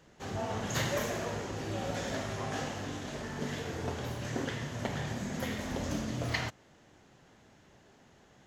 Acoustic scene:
subway station